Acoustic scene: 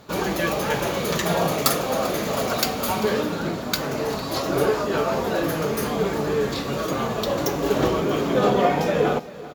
cafe